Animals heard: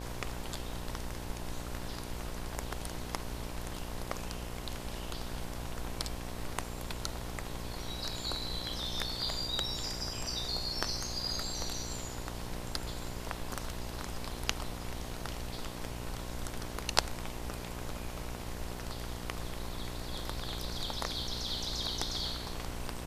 Black-capped Chickadee, Ovenbird, Pine Warbler, Winter Wren